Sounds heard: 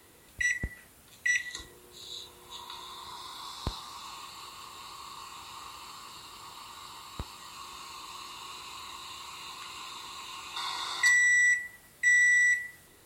microwave